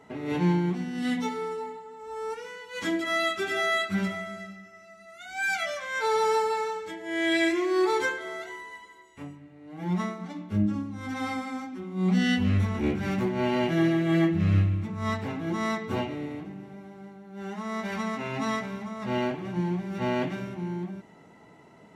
Electric cello demo
Near field recording acoustic cello test_small diaphragm condenser mic_Superlux S241/U3_study for mic proximity effect
cello, sample, study, mic, acoustic, proximity, effect